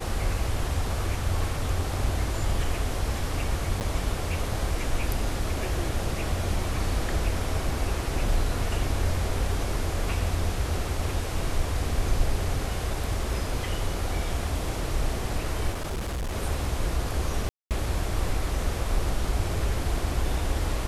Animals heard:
Common Grackle